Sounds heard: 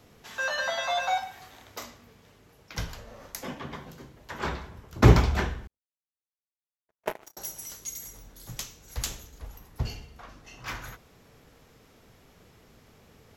bell ringing, door open close, footsteps, keychain, toilet flushing